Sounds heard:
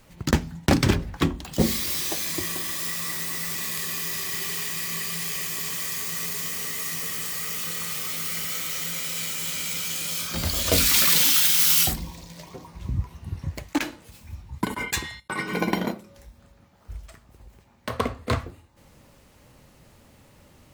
cutlery dishes, running water